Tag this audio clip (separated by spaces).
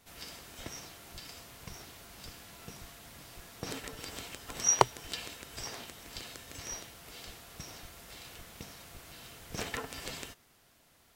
esmuc garbage pipe rubbish trash